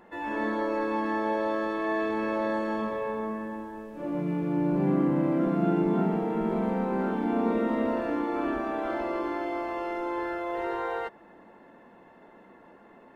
07.05.2011: about 11.40. pipes in the Zmartwychwstania Church on Dabrowki street in Poznan/Poland.